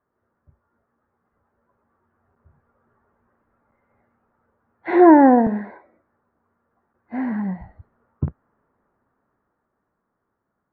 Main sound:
sigh